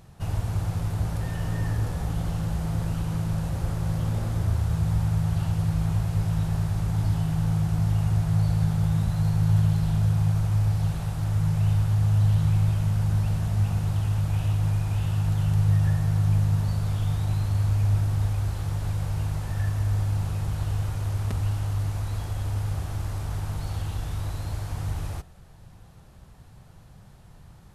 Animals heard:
Blue Jay, Great Crested Flycatcher